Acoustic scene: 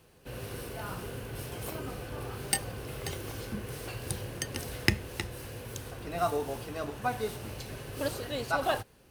restaurant